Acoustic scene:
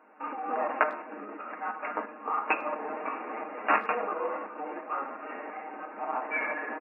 restaurant